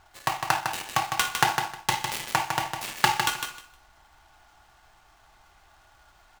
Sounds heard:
drum kit, percussion, musical instrument, music